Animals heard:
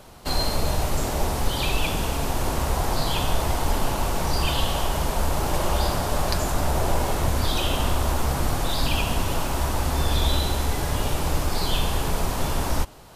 Blue Jay, Broad-winged Hawk, Red-eyed Vireo